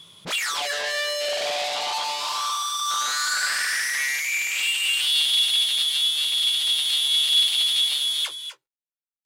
Flo fx xvi
made with an access virus ti
access, fx, synth, ti, virus, virusti